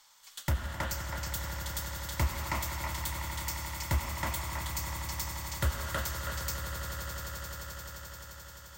DM 70 DRUMS ONEDROP PROCESSED
DuB HiM Jungle onedrop rasta Rasta reggae Reggae roots Roots
DuB, HiM, Jungle, onedrop, rasta, reggae, roots